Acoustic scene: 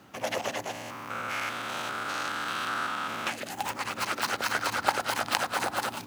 restroom